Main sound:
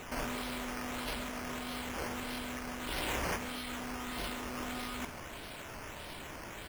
slide rail